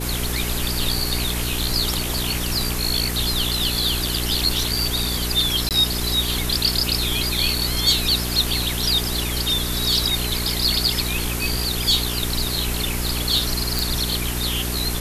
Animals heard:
Eurasian Skylark, Hawaii Amakihi